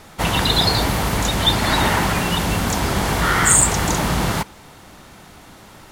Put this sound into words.
Ambi - Scottish Coast
Ambience
Scottish Coastline
Featuring Scotland's iconic crow population, finches, sparrows, oyster catchers, and the relaxing sound of the tide.
ambient, field-recording, water, sea, nature, coastal, birds, scottish, oyster-catcher, crow, ambience, atmosphere, coast, relaxing, tide, ocean, caw, seashore, coastline, shore, crows, beach, waves, calm, wave, scotland, bird